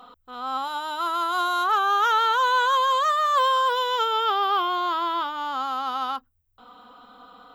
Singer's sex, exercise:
female, scales